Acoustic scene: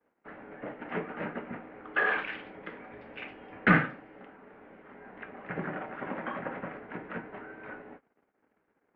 restroom